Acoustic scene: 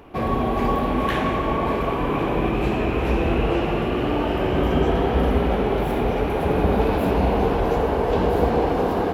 subway station